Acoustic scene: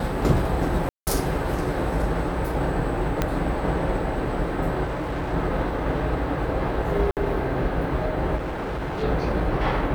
elevator